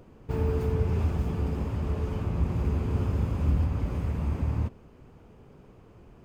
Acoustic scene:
bus